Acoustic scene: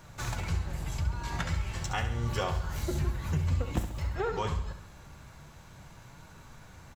car